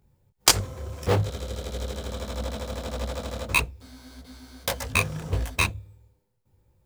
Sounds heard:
typewriter, typing, domestic sounds and home sounds